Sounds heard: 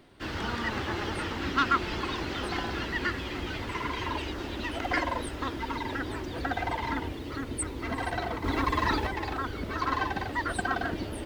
fowl, livestock and farm animals and working animals, animal